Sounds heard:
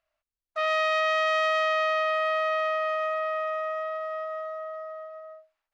trumpet, brass instrument, musical instrument, music